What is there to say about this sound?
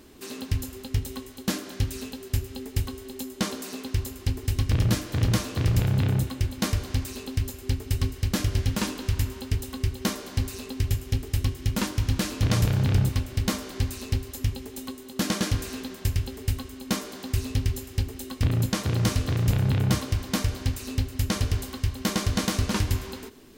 Creepy, secret agent-ish loop. Loop was created by me with nothing but sequenced instruments within Logic Pro X.
dark, loop, creepy, sneaky, music, loops, agent, epic, secret